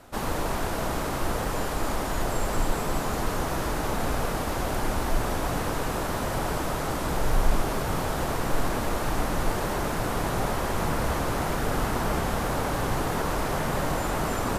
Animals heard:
Golden-crowned Kinglet